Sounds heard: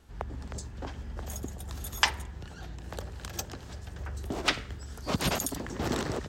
keychain